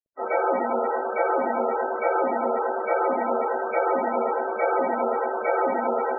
Space Tunnel 8
loop, processed